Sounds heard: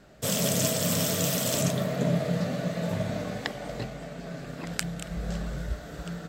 running water, toilet flushing